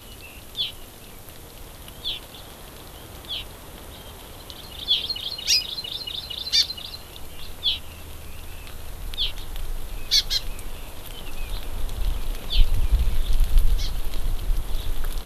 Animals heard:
Hawaii Amakihi, Red-billed Leiothrix